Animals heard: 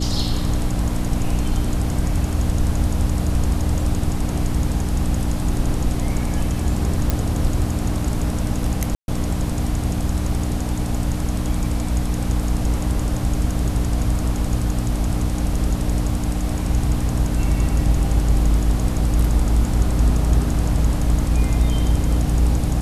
Ovenbird, Wood Thrush